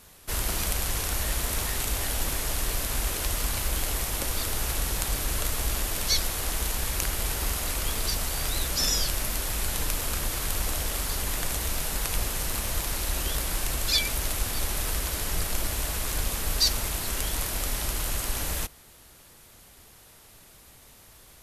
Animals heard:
Hawaii Amakihi, Hawaiian Hawk, House Finch